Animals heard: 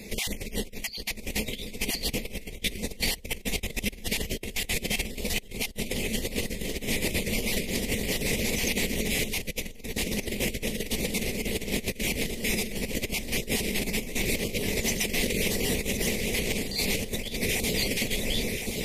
Dusky Flycatcher, Red-breasted Nuthatch